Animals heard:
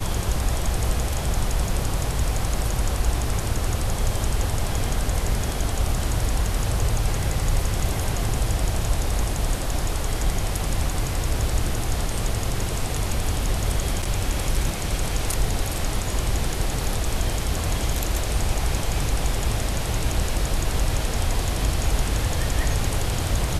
White-breasted Nuthatch